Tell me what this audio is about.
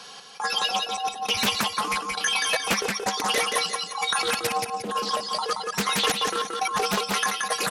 digital water drops
Josh Goulding, Experimental sound effects from melbourne australia.